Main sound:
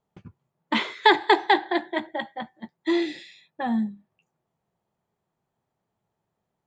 laughter